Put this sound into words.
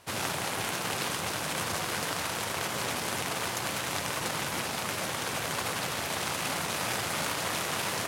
Trapped in the tent during some inclement weather. Lots of changes in rain intensity / drop size.
storm, water, rain, weather, camping